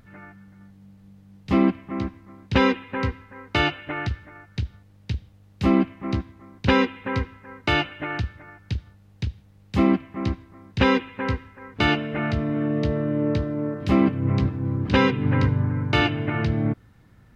Electric-guitar Improvisation in loop-machine. waw
This is instrumental Improvisation in Dm tonality which was record in real-time, when I plaed in electric guitar through ELECRTO-HARMOX DOUEBLE MUFF, YOJO DIGITAL DELAY, BOSS FRV-1 and BOSS RC 20 loop-machine.
Some experiment sketch.
Key in Dm.
power-chord, riff, Loop, electric, overdrive, music, distortion, fuzz, solo, echo, sketch, experiment, Improvisation, distorted, guitar, electric-guitar, chord, reverb, Dm-chord, lo-fi, rock, instrumental, delay